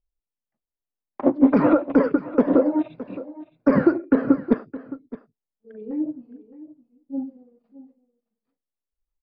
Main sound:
cough